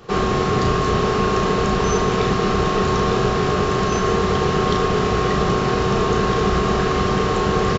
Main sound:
pump